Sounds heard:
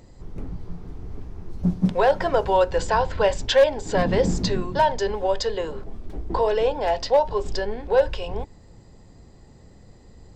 train, rail transport, vehicle